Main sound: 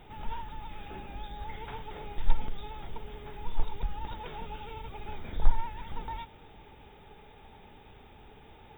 mosquito